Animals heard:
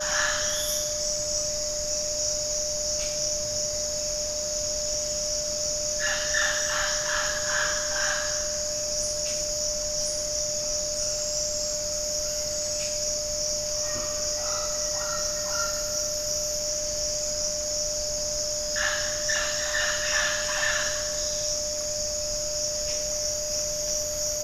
Black-faced Antthrush, Mealy Parrot, White-rumped Sirystes, Wing-barred Piprites